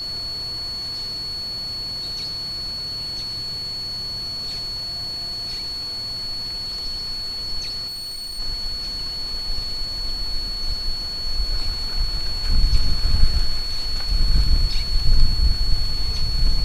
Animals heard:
Black-headed Saltator, Rufous-tailed Hummingbird